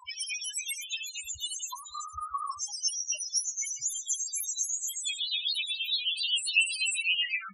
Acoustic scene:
restroom